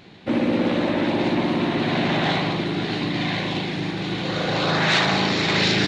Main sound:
airplane